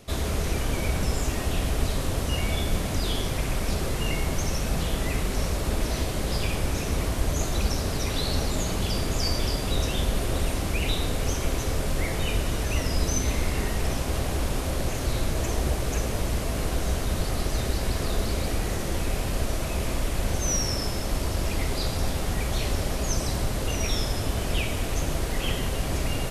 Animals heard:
Eastern Kingbird, Gray Catbird, Red-winged Blackbird